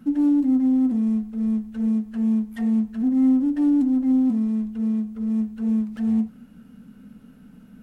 Native American Style Flute Bamboo Low A3 Riff
A simple yet familiar riff on a Low A3 Native American Bamboo Flute. I tried to make it so it would loop. This is part of project that I am working on that involves several flutes. If you use this as backing for your piece, please share it.
Bamboo, Native